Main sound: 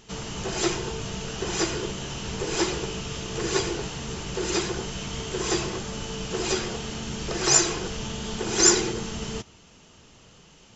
slide rail